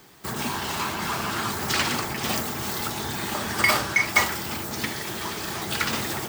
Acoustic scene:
kitchen